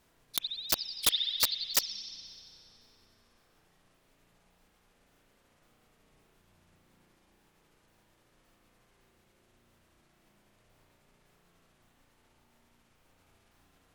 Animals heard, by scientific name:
Eupholidoptera smyrnensis